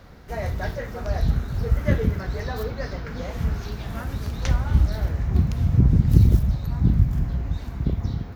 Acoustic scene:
park